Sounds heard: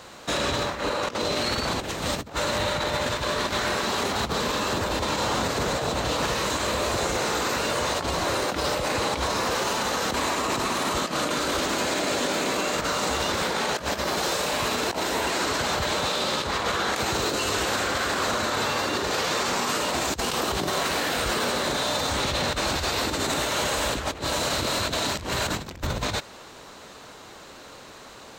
footsteps, vacuum cleaner